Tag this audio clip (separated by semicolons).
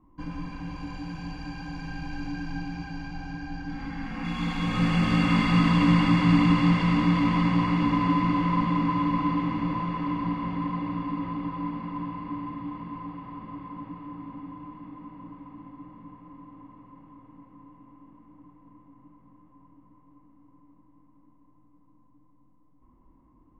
deep; soundscape; ambient; drone; space